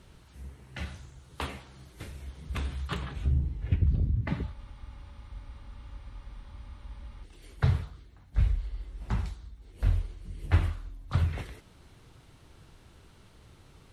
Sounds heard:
door open close, footsteps, window open close